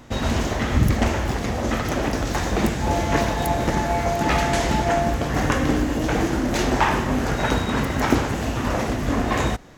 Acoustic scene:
subway station